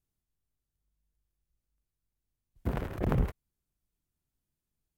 Vanha levysoitin, neula rahisee vinyylilevyllä / Old record player, needle rasping on vinyl. 3 x.
Neula lasketaan äänilevylle, rasahdus, neula liukuu, lyhyt rahina. Neula jumiutuu, levy pyörii paikallaan. Lähiääni. 3 x.
Äänitetty / Rec: Analoginen nauha / Analog tape
Paikka/Place: Yle / Finland / Tehostearkisto / Soundfx archive
Aika/Date: 1980-luku / 1980s